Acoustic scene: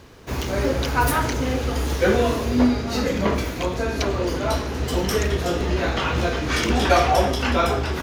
restaurant